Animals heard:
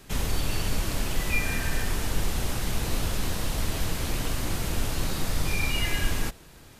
Red-eyed Vireo, Wood Thrush